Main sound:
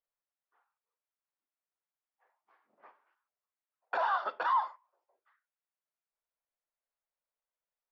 cough